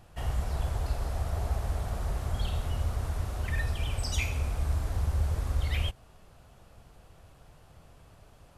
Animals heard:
Gray Catbird